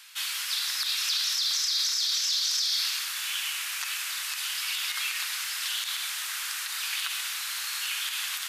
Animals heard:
Eastern Wood pewee, Ovenbird, Red-eyed Vireo